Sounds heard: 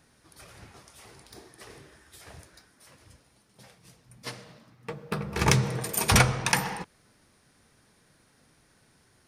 door open close, footsteps, keychain